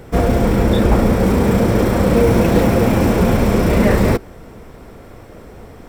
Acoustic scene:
subway